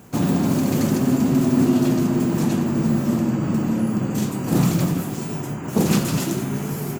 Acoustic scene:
bus